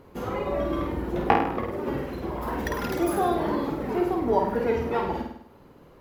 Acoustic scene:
crowded indoor